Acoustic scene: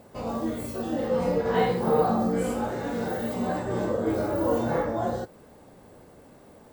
crowded indoor